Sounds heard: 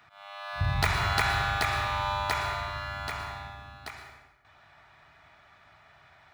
clapping, hands